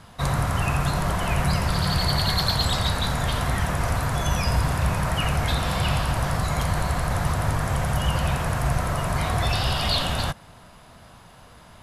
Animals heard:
Gray Catbird, Red-winged Blackbird